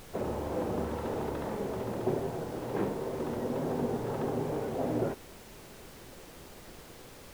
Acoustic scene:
bus